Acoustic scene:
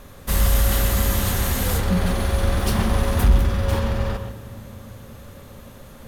bus